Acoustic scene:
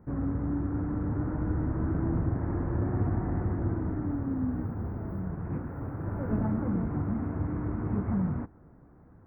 bus